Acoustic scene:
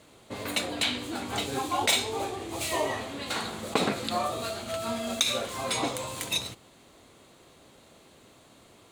restaurant